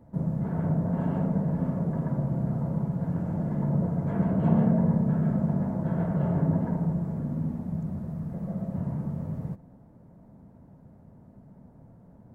GGB 0312 suspender NE21NW
Contact mic recording of the Golden Gate Bridge in San Francisco, CA, USA at NE suspender cluster 21, NW cable. Recorded February 26, 2011 using a Sony PCM-D50 recorder with Schertler DYN-E-SET wired mic attached to the cable with putty. Near the north tower, sound is dampened and has less cable, more vehicular noise.
field-recording, mic, San-Francisco, PCM-D50, contact-mic, Schertler, Golden-Gate-Bridge, contact-microphone, bridge, Sony, cable, Marin-County, steel, DYN-E-SET, wikiGong, contact